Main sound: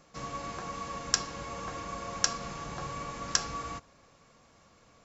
valve